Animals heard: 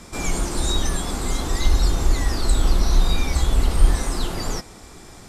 Yellow-backed Oriole